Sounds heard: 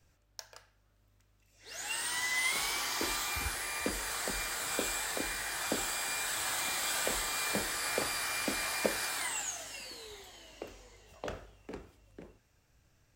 footsteps, vacuum cleaner